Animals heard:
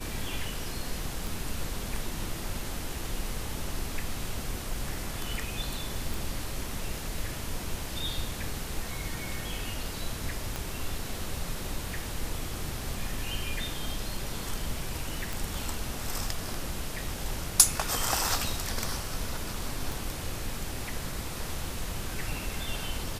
Blue-headed Vireo, Hermit Thrush